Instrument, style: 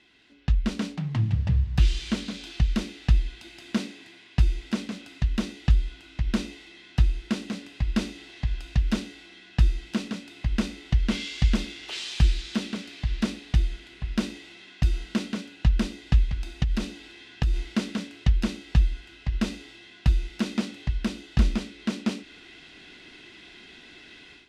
drum kit, rock